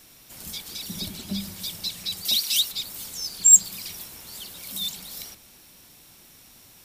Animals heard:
Scarlet-chested Sunbird